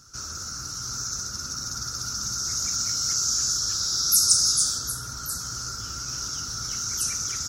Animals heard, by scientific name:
Magicicada septendecim